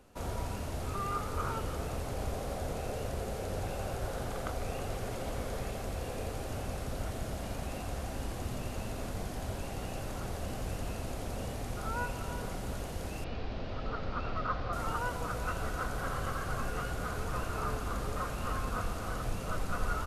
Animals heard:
Canada Goose